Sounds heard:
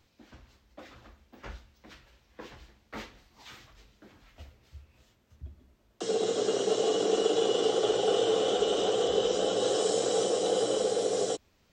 coffee machine, footsteps